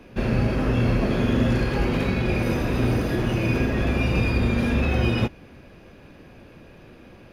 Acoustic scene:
subway station